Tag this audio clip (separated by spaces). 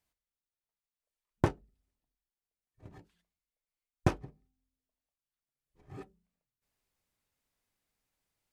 bottle drinking Foley glass handling-noise movement onesoundperday2018 preparation